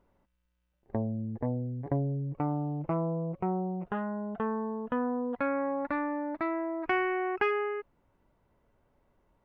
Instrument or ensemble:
electric guitar